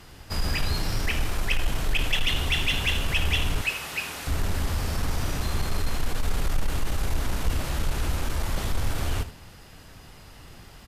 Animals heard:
Black-throated Green Warbler, Scarlet Tanager